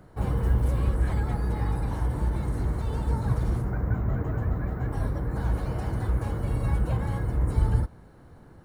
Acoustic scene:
car